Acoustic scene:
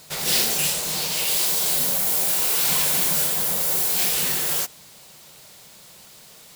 restroom